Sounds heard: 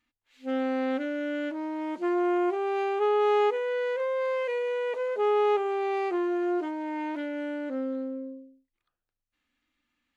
wind instrument and woodwind instrument, musical instrument, music